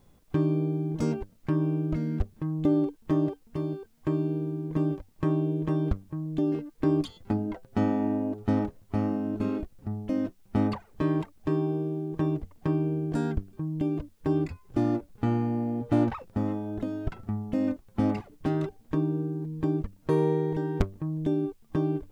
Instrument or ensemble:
acoustic guitar